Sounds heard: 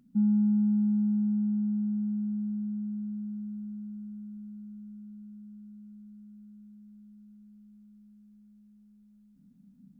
mallet percussion, percussion, musical instrument, music